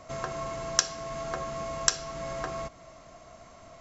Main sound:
valve